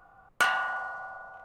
Kirkstall Iron Door.5
One, midi, sampling, recording